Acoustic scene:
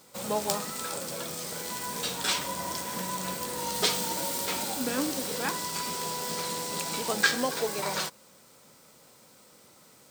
restaurant